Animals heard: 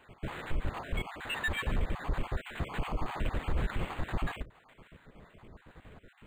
Black-and-white Warbler, Golden-crowned Kinglet, Hermit Thrush